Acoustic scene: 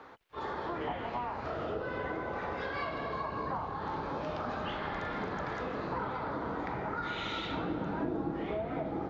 park